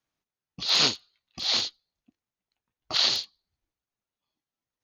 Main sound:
sniff